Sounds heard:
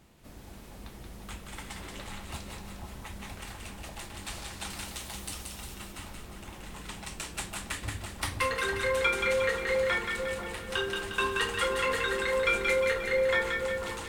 keyboard typing, phone ringing